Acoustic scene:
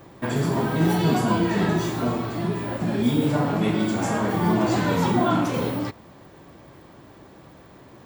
crowded indoor